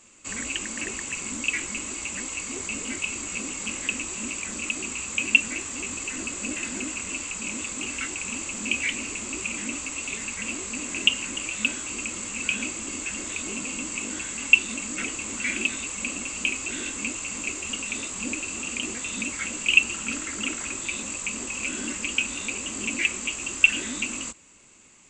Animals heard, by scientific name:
Boana bischoffi, Leptodactylus latrans, Scinax perereca, Sphaenorhynchus surdus